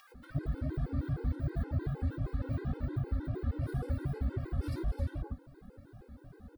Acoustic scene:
bus